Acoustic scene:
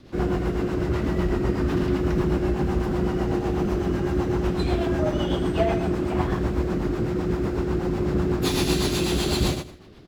subway